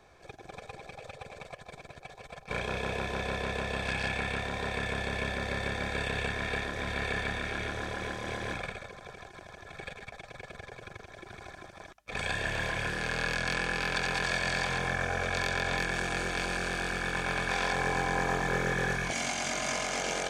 Smallest excavator working. One cylinder engine drives the hydraulic system. You hear varaiations of the sound depending on the load.
hydraulic, motor, engine, diesel, excavator